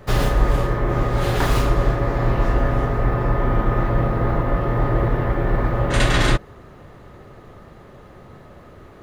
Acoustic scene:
elevator